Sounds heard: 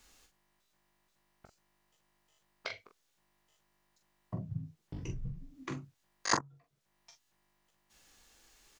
door open close, light switch